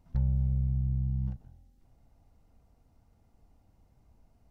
Bass Guitar C2 [RAW]
Some random notes.
Recorded into Cubase using a 4-string Squier Jazz Bass and a Behringer ULTRAGAIN DIGITAL ADA8200 converter.
Cut in ocenaudio.
It's always nice to hear what projects you use these sounds for.